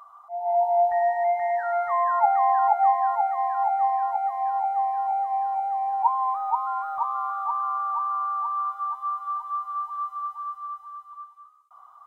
flutey loop
filtered flute for loopn
filter, flute, loop